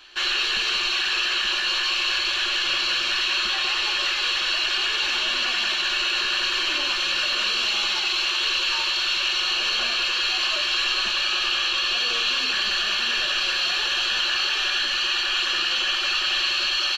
QFZ China Village Percussion
Recorded in the ancient village of Qing Feng Zhai, People's Republic of China.
ambience, Asia, bang, chao, China, Chinese, clang, clanging, culture, cymbal, cymbals, Feng-Shui, field-recording, metal, opera, percussion, performance, tiger, traditional, village, wind, Wuyi, Zhejiang